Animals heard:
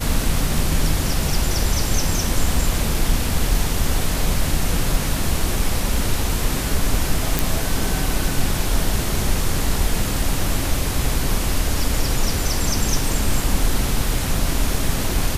Blackburnian Warbler